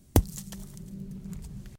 rock falls with ambience BG sound
rock falls on the ground with the background ambience sound
falling, hit, rock